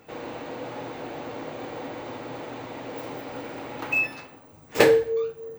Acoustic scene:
kitchen